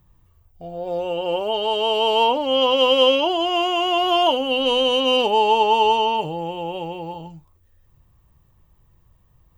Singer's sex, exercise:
male, arpeggios